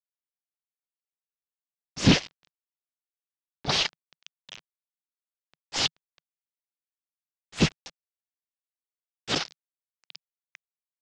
Knife Slits 1
combat, spit, hit, slit, gush, splat, knife, blood